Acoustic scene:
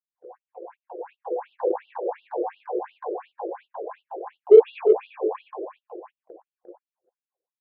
elevator